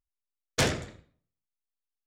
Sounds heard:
gunshot and gunfire, explosion